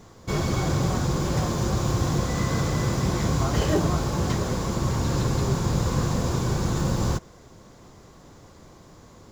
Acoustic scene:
subway